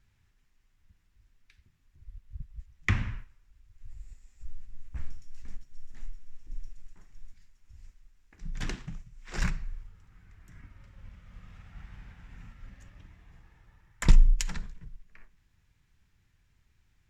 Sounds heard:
footsteps, wardrobe drawer open close, window open close